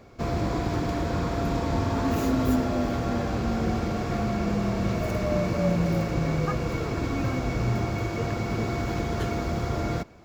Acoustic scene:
subway